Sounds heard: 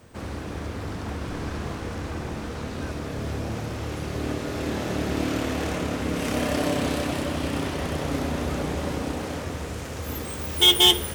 motor vehicle (road), vehicle